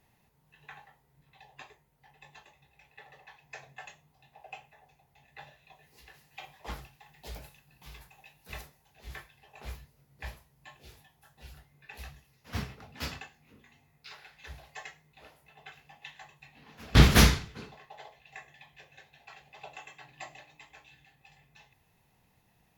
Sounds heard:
door open close, footsteps, keyboard typing